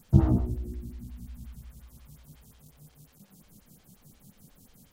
Low Tom Of God Wet 013
kit, drum, tom, pack, set, realistic, drumset, low